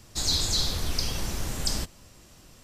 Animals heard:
Eastern Chipmunk, Ovenbird, Red-eyed Vireo